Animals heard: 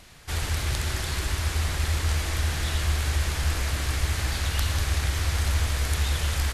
Red-eyed Vireo